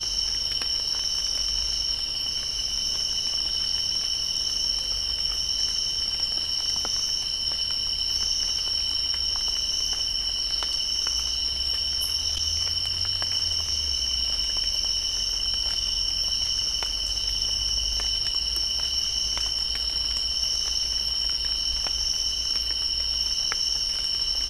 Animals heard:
White-eared Ground-Sparrow